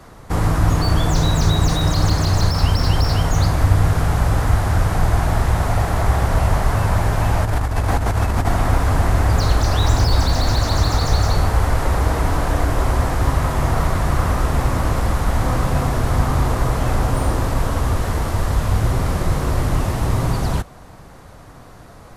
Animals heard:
American Goldfinch